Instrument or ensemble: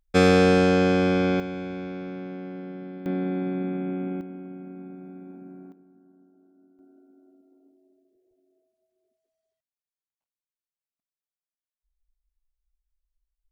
harpsichord